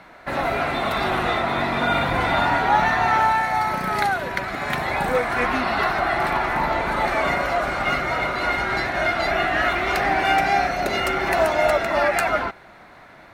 Crowd celebrates 1
A recording I made shortly after Italy beat England in the Euro-Finals 2021. People shouting and screaming, general commotion.
car, crowd, demonstration, shouting, soccer